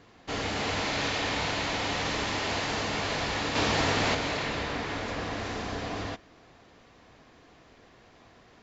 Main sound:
fan